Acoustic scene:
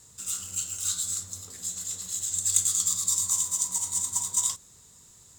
restroom